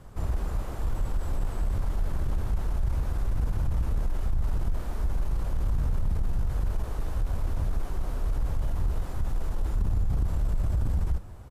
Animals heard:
Golden-crowned Kinglet